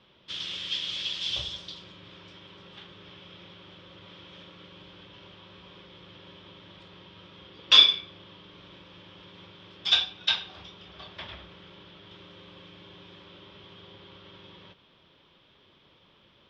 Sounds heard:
cutlery dishes, microwave, running water